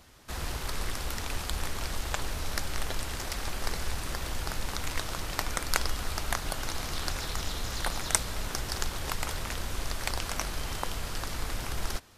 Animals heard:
Hermit Thrush, Ovenbird